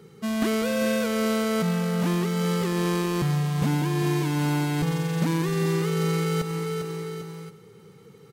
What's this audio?
Hardstyle loop - Background Sound - loop 1
Lead multi notes loop, 150 bpm !!
Programs used..:
Fl Studio 20.
Sylenth 1, for the lead sound.
Parametric eq 2, for eq.
FL reeverb2, for reeverb and a small delay/echo.
it this thing on ?
background, Hardstyle, loop